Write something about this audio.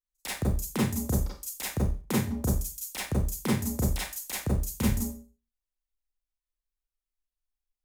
Wheaky 2 - 89BPM
A wheaky drum loop perfect for modern zouk music. Made with FL Studio (89 BPM).
drum, zouk